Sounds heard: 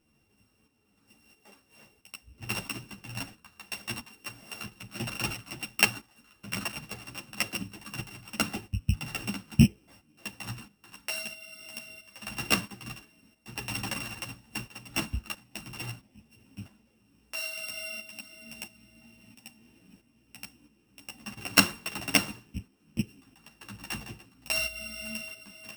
keyboard typing, phone ringing